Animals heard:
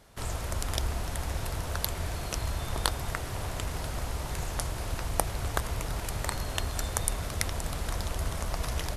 Black-capped Chickadee